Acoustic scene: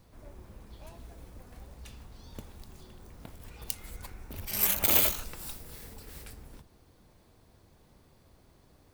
park